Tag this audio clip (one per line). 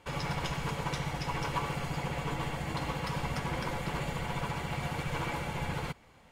city
noise
street
street-noise